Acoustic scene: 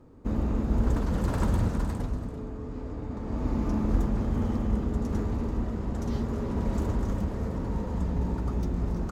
bus